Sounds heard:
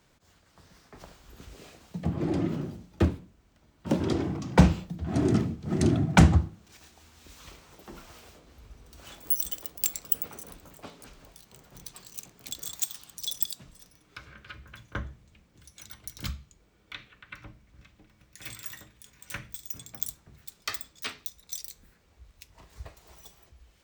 keychain, wardrobe drawer open close